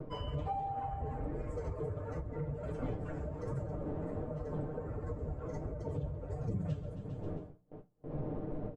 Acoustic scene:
bus